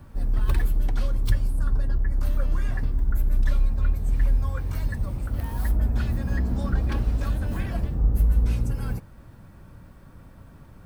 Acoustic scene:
car